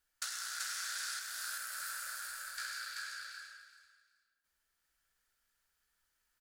VIBRASLAP MY BITCH UP
An excellent vibraslap sample with a long decay. This was recorded with two Josephson C617s about five feet apart with the vibraslap played between them. The preamps were NPNG and the source was recorded into Pro Tools via Frontier Design Group converters. There has been no further processing.